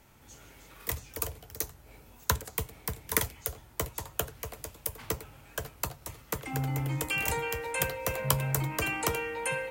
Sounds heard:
keyboard typing, phone ringing